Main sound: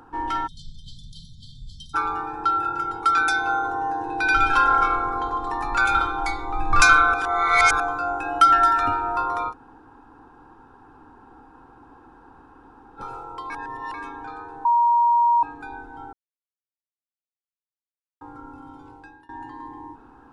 bell